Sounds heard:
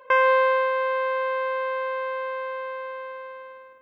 keyboard (musical), musical instrument, music